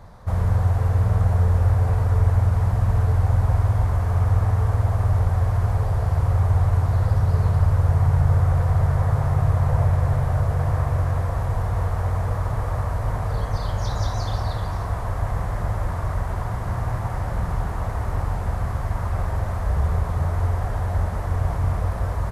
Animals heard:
Chestnut-sided Warbler